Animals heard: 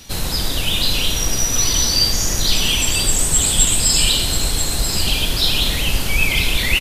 Black-and-white Warbler, Black-throated Green Warbler, Dark-eyed Junco, Red-eyed Vireo, Rose-breasted Grosbeak